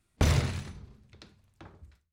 door wood kick open rattle creak
door, kick, wood